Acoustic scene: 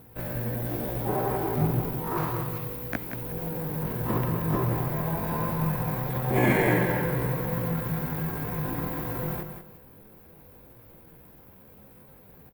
elevator